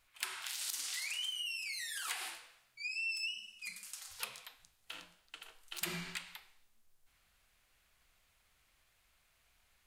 Opening and closing a door